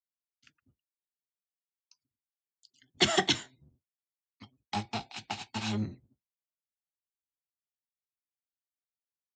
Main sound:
throat clearing